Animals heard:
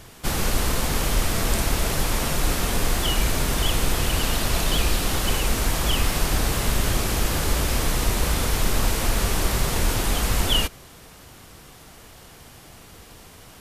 American Robin